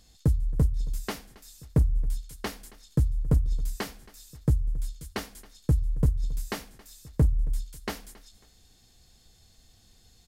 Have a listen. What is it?
FL Studio beat. Good mind flex joint.